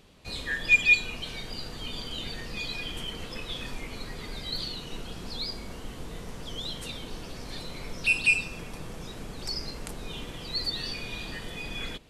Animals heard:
Apapane, Iiwi